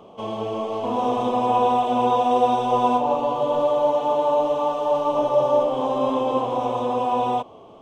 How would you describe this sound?
Men Choir
I Played a simple cadence phrase with choir sound. First Women, then added men tenor and men base, then together all in one pack. Done in Music studio.
cathedral, choir, men, Men-choir